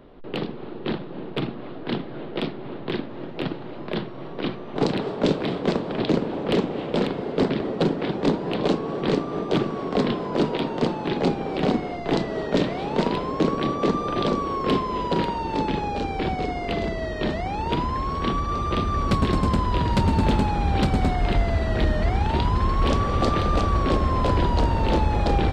A sound of marching and running people. With air horn and gunfire